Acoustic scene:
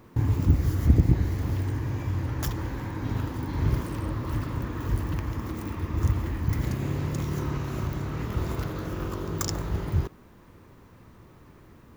street